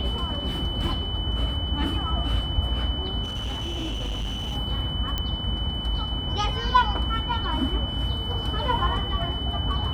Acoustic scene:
park